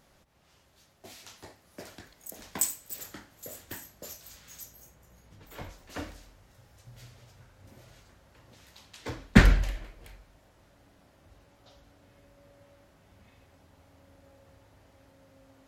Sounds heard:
door open close, footsteps, keychain